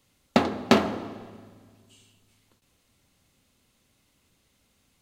HAND DRUM LARGE DOUBLE HIT
Double hit.
Reverb added.
hand-drum, drum, large, percussion